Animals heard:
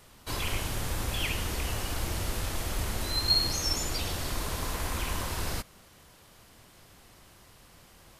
Common Raven, Hermit Thrush, Western Tanager